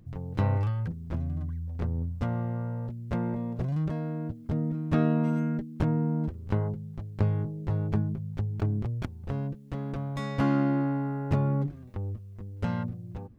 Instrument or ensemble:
acoustic guitar